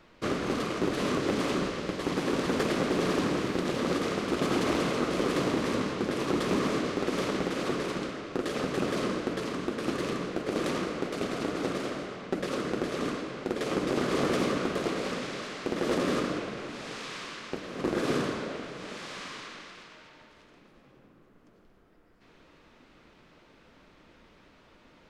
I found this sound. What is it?
Feuerwerk am Abend2
Part 2 of a very loud and professional firework i recorded from my flats window in 2012.
recorded with Tascam DR2-D (internal microphones).
recorded by "Tonstudio Das-Ohr"
ambience, fight, firework, street, war